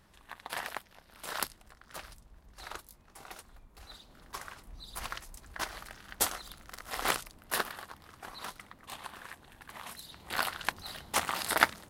Walking on gravel
Recorded with ZOOM H1. Walking on the gravel on my parking lot. Birds can be heard in the background.
stones, walking, birds, gravel, ambient, shoes, field-recording